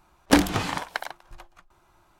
Breaking a single wooden barrel.